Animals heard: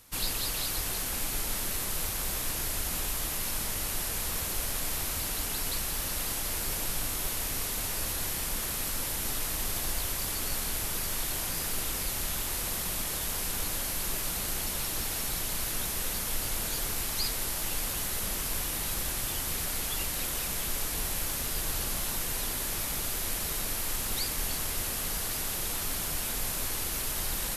Eurasian Skylark, Hawaii Amakihi